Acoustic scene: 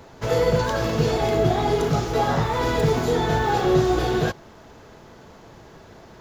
cafe